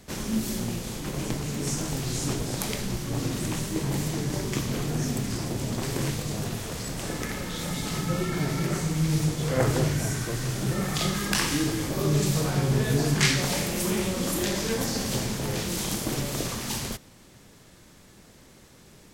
crowd int light whisper murmur hush medium room museum steps movement NYC, USA
int, steps, crowd, murmur, movement, whisper, USA, museum, NYC, light, hush, room, medium